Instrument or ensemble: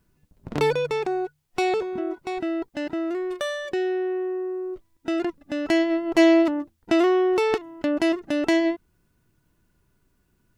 acoustic guitar